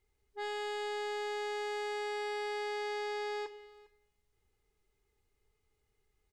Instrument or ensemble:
accordion